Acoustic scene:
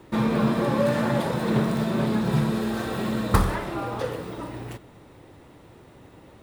cafe